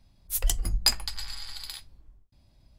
Unsealing of a beer bottle;
The gas comes out of the bottle;
Beer cap falls onto the table;